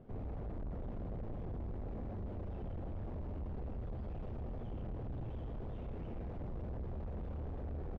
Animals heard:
Red-eyed Vireo, Scarlet Tanager